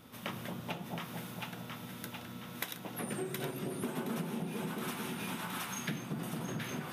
Dover Impulse Traction elevator closing
Recorded in 2012 with an iPhone 4S.
closing, doors, elevator, close, door